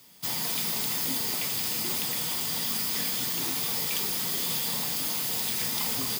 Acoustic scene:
restroom